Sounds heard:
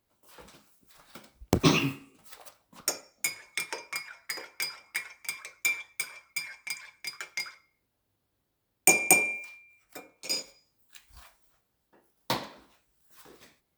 cutlery dishes, footsteps